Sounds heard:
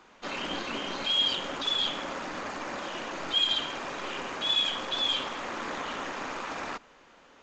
bird vocalization and bird call and bird song, bird, wild animals, animal